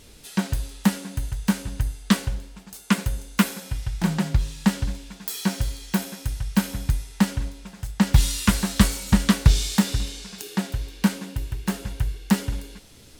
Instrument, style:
drum kit, afrobeat